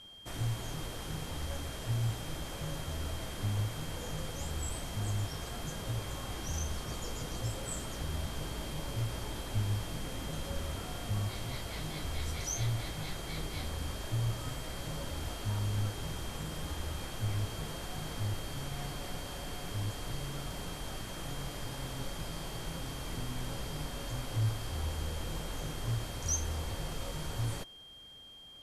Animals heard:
Chestnut-capped Brushfinch, unidentified bird